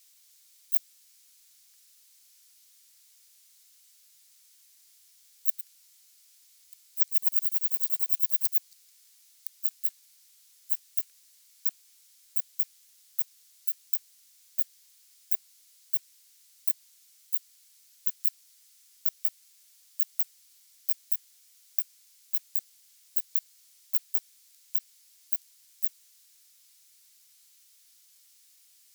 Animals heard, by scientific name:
Phaneroptera falcata